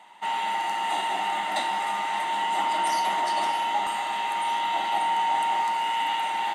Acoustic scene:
subway